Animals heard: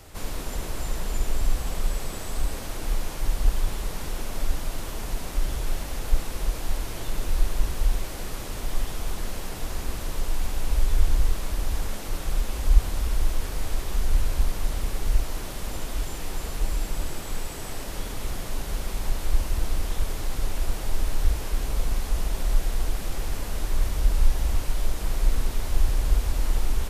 Golden-crowned Kinglet